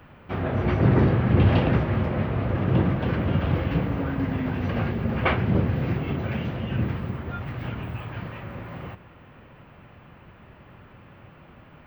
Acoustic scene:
bus